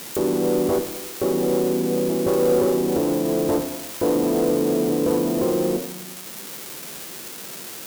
Random Rhodes Riff
Just a nice Rhodes riff developed by listening to some Latin-American jazz, with The free MrRay73 VST sequenced in Madtracker2, with some automation on the strength of the keys to simulate actual play.
BPM: 171.5
Chords:
E G B D F#
E G B C# F#
D F A C E
D F A B E
jazzy, phrase, riff